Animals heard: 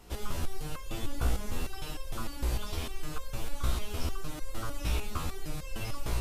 Red-eyed Vireo, Unknown Mammal